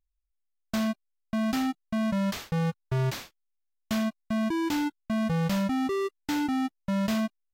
Pixel Song #9
Loop, Music, Pixel